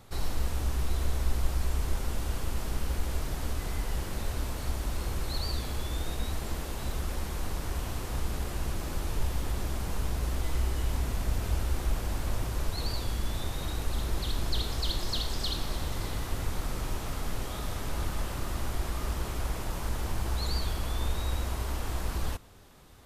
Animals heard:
Eastern Wood pewee, Ovenbird, Pine Warbler